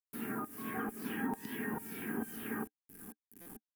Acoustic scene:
restaurant